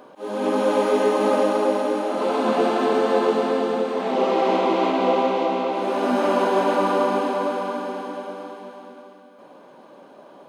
Choir chords made in Fl Studio Sytrus. Chord Progression is A Minor, F, C, G.